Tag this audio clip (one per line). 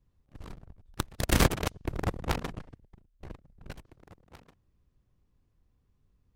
Sound
Crash
Cable
Recording